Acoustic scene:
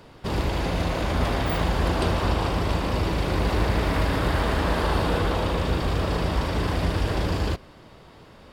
street